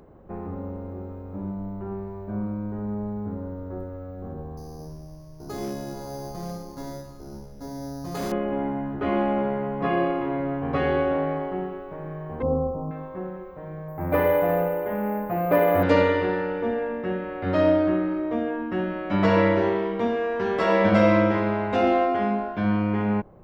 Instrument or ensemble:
solo piano